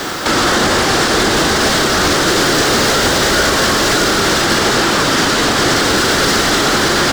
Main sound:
wind